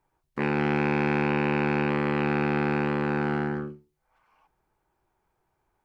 Sax Baritone - D3
Part of the Good-sounds dataset of monophonic instrumental sounds.
instrument::sax_baritone
note::D
octave::3
midi note::38
good-sounds-id::5529
sax, good-sounds, single-note, neumann-U87, baritone, multisample, D3